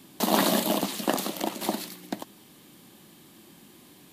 Okay, so it's ACTUALLY a bunch of styrofoam packing peanuts hitting the lid of a cardboard box, but "ball pit" was what I was going for. YMMV!